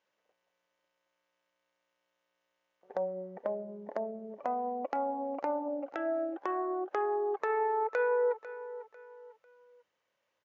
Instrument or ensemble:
electric guitar